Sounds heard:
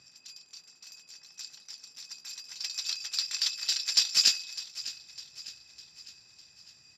tambourine, percussion, musical instrument, music